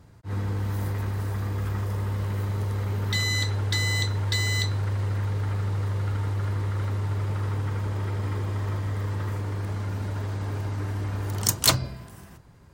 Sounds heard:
microwave